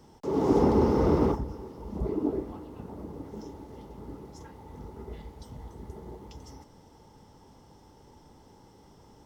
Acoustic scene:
subway